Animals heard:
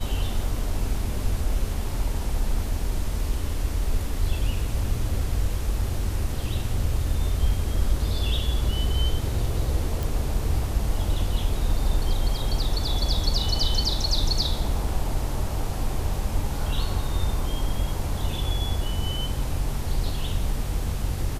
Black-capped Chickadee, Ovenbird, Red-eyed Vireo